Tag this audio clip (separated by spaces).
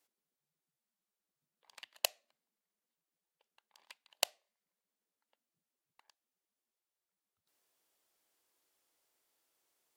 buttons clicks controller game keyboard playstation remote shoot xbox